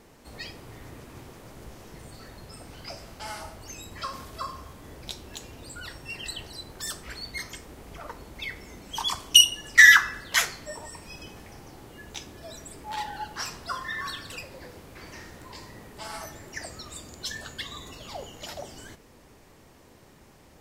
Tui birds singing close distant bush NewZealand
New Zealand Tui birds singing in the bush. One Tui is singing close by. It jumps to different branches several times, characteristically flapping its wings. Other birds, mainly Tuis, continuously singing in the distance. Slight wind in the background.
Recorded at Goldies Bush, New Zealand, in October on a sunny day.